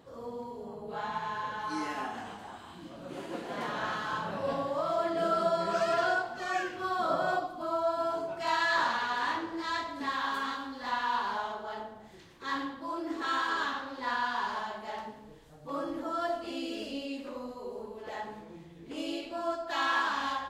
VOC 150310-0960 PH EthnicMusic
Traditional music and dance performed by native people from Banaue (Philippines).
Recorded in March 2015 in Banaue (famous place for its beautiful rice terraces in Philippines).
Recorder : Olympus LS-100 (internal microphones)
Philippines, ethnic, drums, Batad, instruments, drum, language, field-recording, tribal, song, Ifugao, traditional, tribe, Banaue, percussions, gong, music, dance, gongs, native